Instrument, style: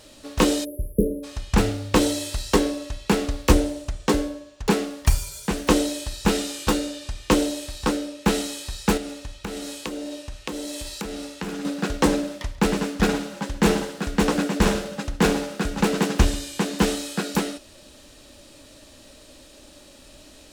drum kit, jazz